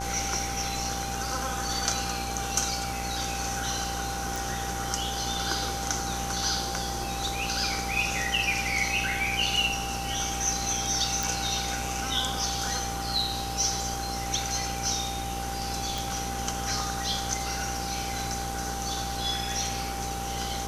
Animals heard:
Apapane, Hawaii Creeper, Iiwi, Red-billed Leiothrix